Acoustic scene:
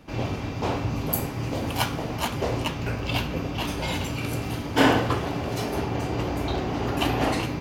restaurant